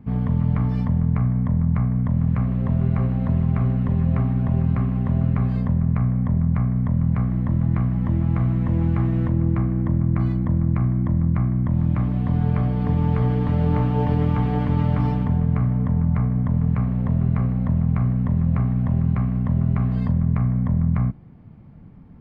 Dangerous City
danger sound for videos and games scenes
Danger, effect, fx, game, movie, sfx, sound